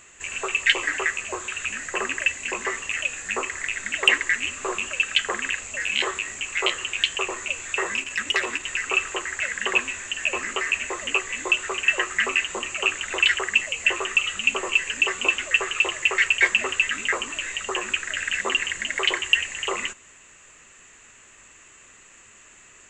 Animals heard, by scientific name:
Boana bischoffi, Boana faber, Leptodactylus latrans, Sphaenorhynchus surdus